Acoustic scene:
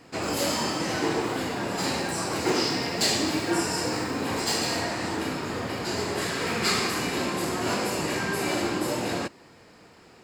restaurant